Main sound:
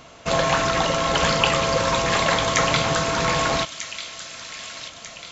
pump